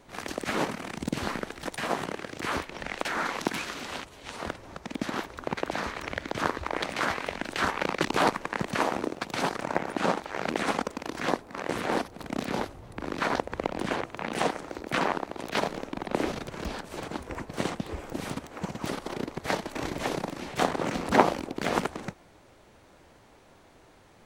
footsteps snow crunchy close metallic clink
Close recording of a single person's footsteps in the snow on a winter's day. The snow was dry, so the sound is crunchy. Clothes/zippers can be heard clinking. Recorded using a Neumann KMR 81i, sound devices 744 T.